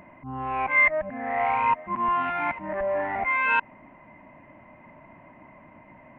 Chill melody
Chillstep, DNB, techno, tekno